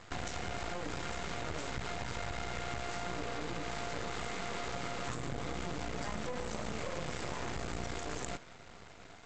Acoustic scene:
subway